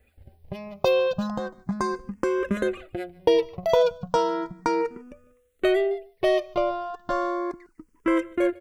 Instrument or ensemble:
acoustic guitar